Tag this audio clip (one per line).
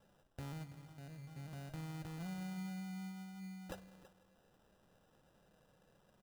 electric-guitar
musical-instruments